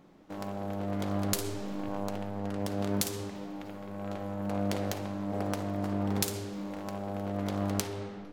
Jacob's ladder
s-ladder, volt, electric-arc, voltage, electricity, electric, laboratory, jacob, Buzz, unprocessed, tesla, high-voltage